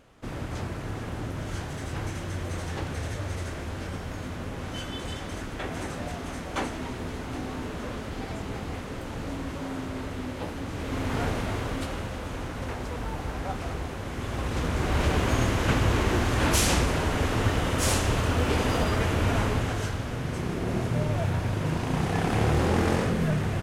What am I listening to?
traffic light mopeds echo people before bridge Marseille, France MS
Marseille, light, traffic, mopeds